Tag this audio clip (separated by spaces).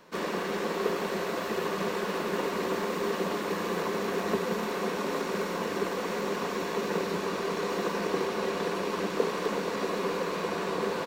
boil hot loud noise steam water